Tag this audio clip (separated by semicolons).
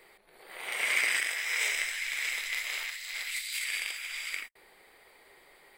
mouth; tooth; teeth; gnash